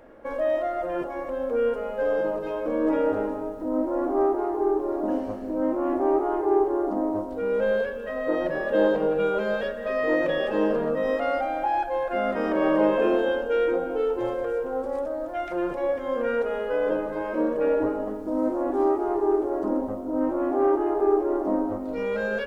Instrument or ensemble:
wind octet